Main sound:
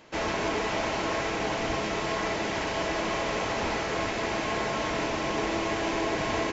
fan